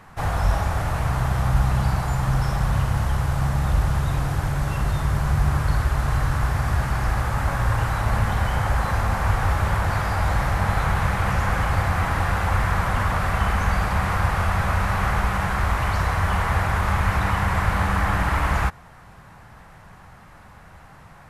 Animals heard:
Gray Catbird